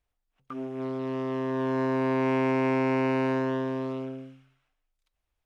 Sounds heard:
wind instrument and woodwind instrument, musical instrument, music